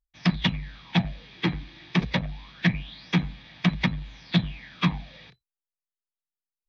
Percussion Loop1
A repeatable drum loop created using a Pure Leaf tea bottle, and a Samson USB studio microphone. Recorded on 8/22/15. Altered using Mixcraft 5.
altered, bottle, cleaner, container, drum-loop, drums, improvised, percussion-loop, percussive, recording